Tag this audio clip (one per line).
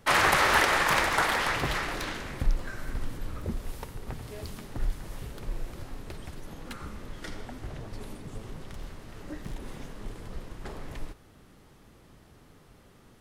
loud
performance
clap
polite
cheer
show
cheers
audience
people
foley
crowd
applause
theater